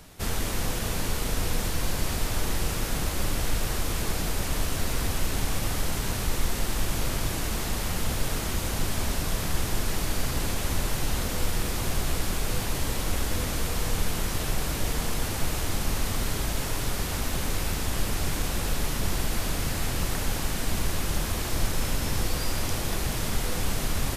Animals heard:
Black-throated Green Warbler